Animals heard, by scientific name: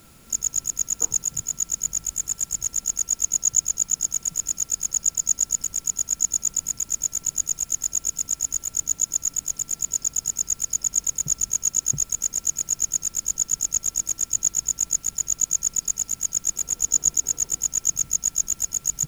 Gryllodes sigillatus